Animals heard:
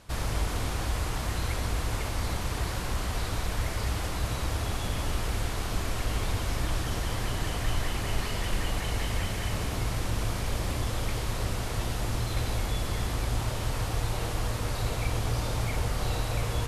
Black-capped Chickadee, Gray Catbird, Northern Cardinal